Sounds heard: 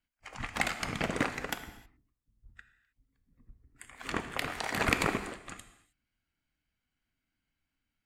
crumpling and crinkling